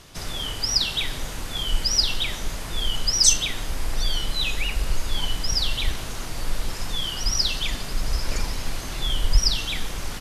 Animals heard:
Rufous-breasted Wren